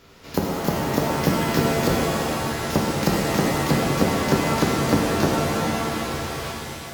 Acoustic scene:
kitchen